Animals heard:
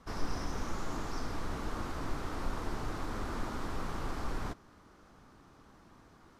Northern Parula